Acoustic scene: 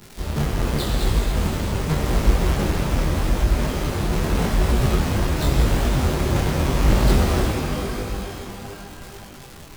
subway station